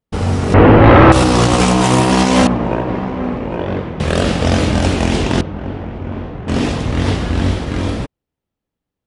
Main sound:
motorcycle